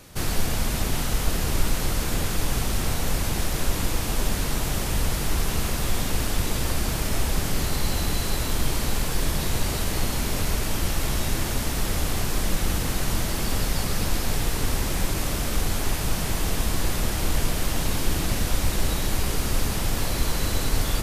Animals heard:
Winter Wren